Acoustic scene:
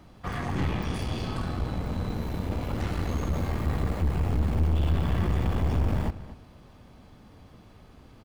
subway station